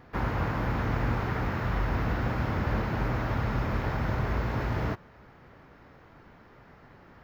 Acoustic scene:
street